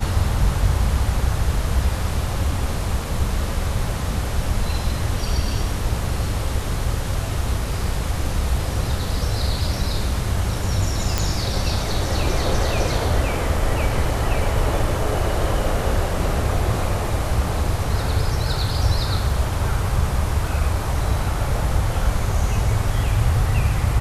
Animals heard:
American Crow, Common Yellowthroat, Eastern Towhee, Northern Cardinal, Ovenbird, Yellow Warbler